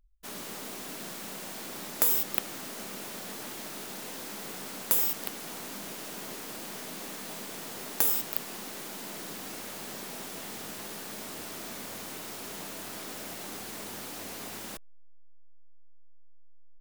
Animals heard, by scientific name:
Isophya modestior